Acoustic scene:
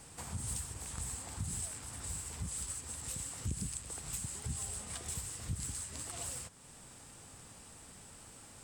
residential area